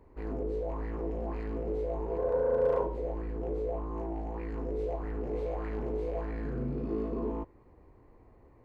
This sample pack contains five 1 minute passes of a didgeridoo playing the note A, in some cases looped. The left channel is the close mic, an Audio Technica ATM4050 and the right channel is the ambient mic, a Josephson C617. These channels may be run through an M/S converter for a central image with wide ambience. Preamp in both cases was NPNG and the instrument was recorded directly to Pro Tools through Frontier Design Group converters.